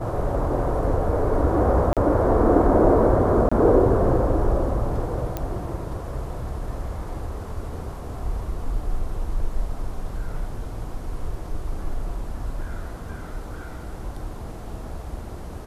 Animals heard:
American Crow